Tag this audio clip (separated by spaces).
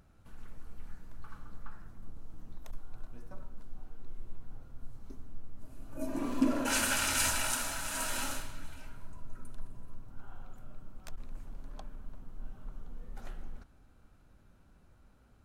ambient background background-sound soundscape